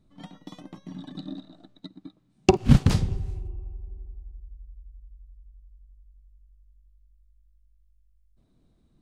CR BowAndArrow
Sequence - shooting arrow from a bow
dowel, pillow, rod, violin